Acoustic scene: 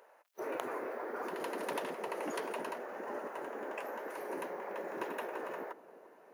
bus